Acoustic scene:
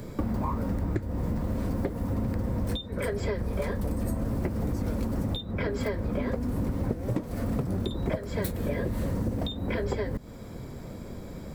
bus